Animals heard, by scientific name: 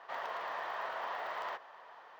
Conocephalus fuscus